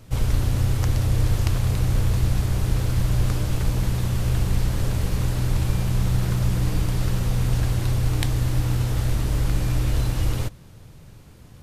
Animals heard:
Hermit Thrush